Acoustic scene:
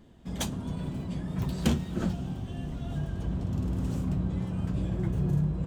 bus